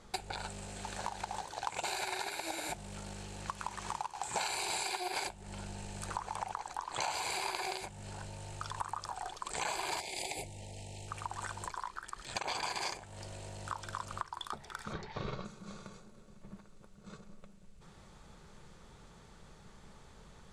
ekspres potwor monster
That's how my coffee express sounds like while cleaning. Something like lord Vader, don't you think?
ZOOM h5
coffee-express, puff, scary-breath